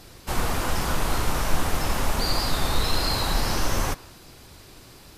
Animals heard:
Black-throated Blue Warbler, Eastern Wood pewee